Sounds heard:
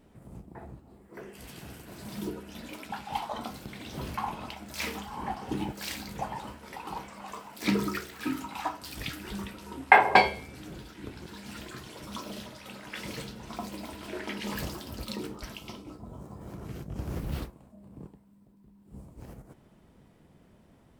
cutlery dishes, running water